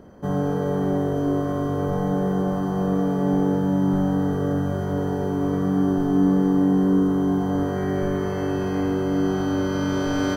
aeolian guitar played with hair drier